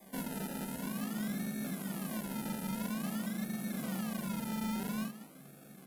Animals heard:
Blue Jay, Eastern Phoebe